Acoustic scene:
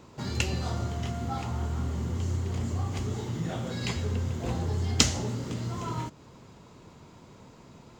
cafe